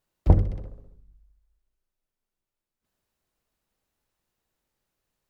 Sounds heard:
knock, door, domestic sounds and home sounds